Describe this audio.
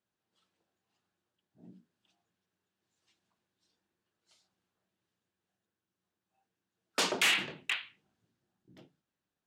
Male Basic#01
Racking of the pool balls then breaking and then shooting the balls into the pockets.